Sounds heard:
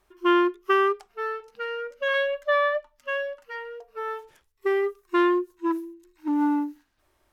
wind instrument and woodwind instrument, musical instrument, music